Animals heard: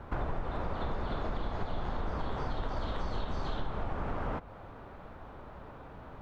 Ovenbird